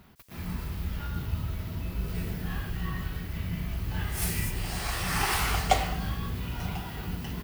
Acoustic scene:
elevator